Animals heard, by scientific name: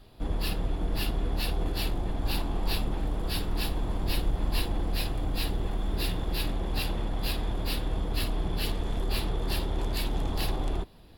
Pterophylla camellifolia